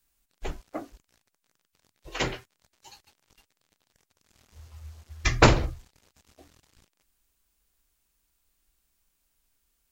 Door opens and close
A sound effect of a door opening and closing
Door-close, Door, Door-open